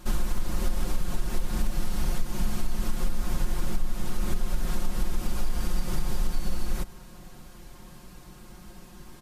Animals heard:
Black-throated Green Warbler, Yellow-rumped Warbler